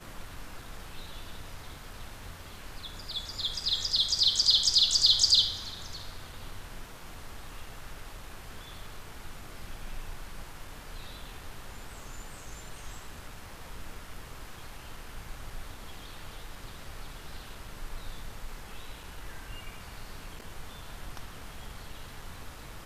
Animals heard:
Blackburnian Warbler, Ovenbird, Red-eyed Vireo, Wood Thrush